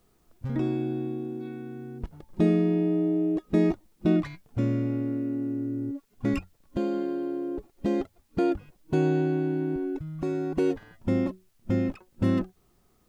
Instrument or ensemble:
acoustic guitar